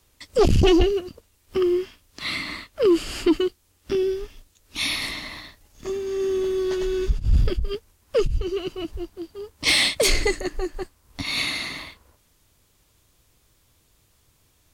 flirtatious laugh
female, flirt, flirtatious, flirting, Laugh, sexy